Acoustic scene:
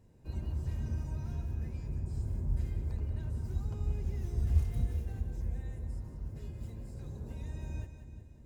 car